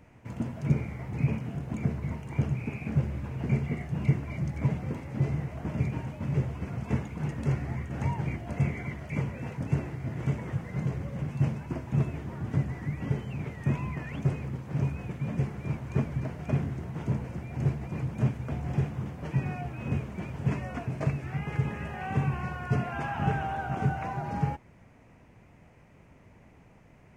03-Carnival Band Ambience
Carnival in Copenhagen 9. juni 1984. Ambience recorded in mono on Nagra IS with a dynamic microphone, 3 3/4 ips. An amateur samba band plays in the street, several spectators are heard as well.
ambience, Carnival, samba-band, spectators